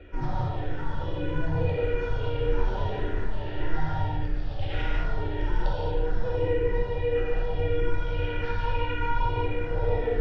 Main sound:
mosquito